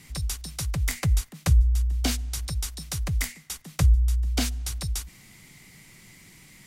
103 boom 808 break
103, 103-bpm, 103bpm, 808, beat, boom, bpm, break, breakbeat, dance, drum, drum-loop, groovy, hard, kick, loop, percs, solid